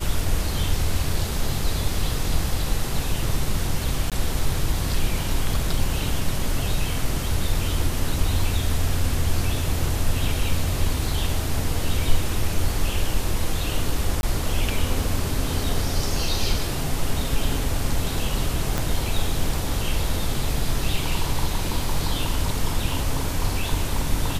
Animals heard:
Chestnut-sided Warbler, Red-eyed Vireo, Yellow-bellied Sapsucker